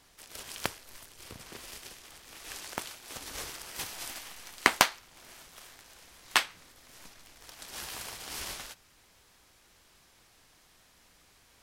PoppingBubbleWrap home Jan2012
In this sound I am playing with a small piece of bubble wrap and popping the bubbles. Recorded with a zoomH2
pop, plastic, bubble-wrap, dare-9, rustle, field-recording, shipping, popping, packaging